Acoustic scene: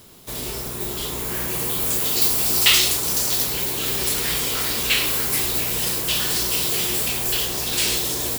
restroom